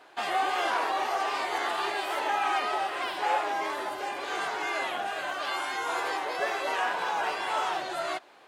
Riot Crowd Immersed in 5.1 Take 2
1, 5, Crowd, Holophone, Protest, Riot